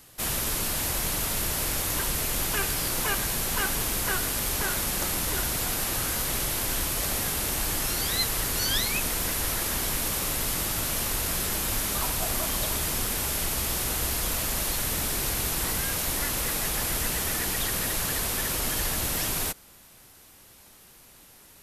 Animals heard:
Erckel's Francolin, Hawaii Amakihi, Wild Turkey